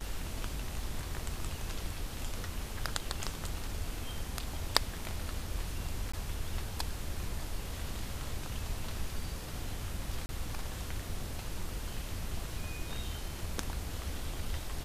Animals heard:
Hermit Thrush, Ovenbird